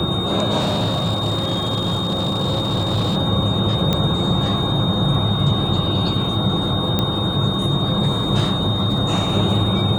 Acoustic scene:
elevator